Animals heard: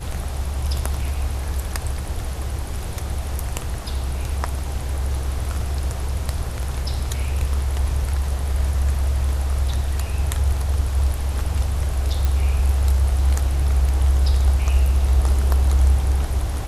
Scarlet Tanager